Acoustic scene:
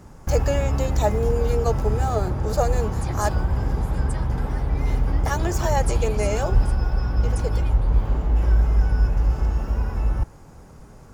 car